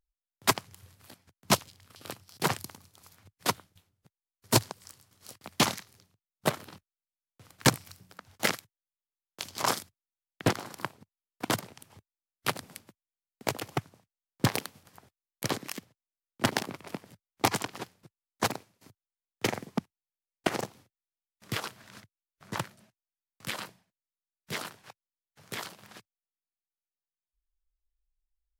Short Length Walk Snow
Short/hasty walking on a gravel path with little, fresh but cleared Snow, close mic.
Recorded on a Zoom H2 with internal Microphone, slightly Processed with EQ and Compression for closer feel, Compiled from Long Recording.
Footsteps, Outdoors, CloseUp, Field-Recording, Crunch, Snow, Crunchy, Ice, Outside, Walking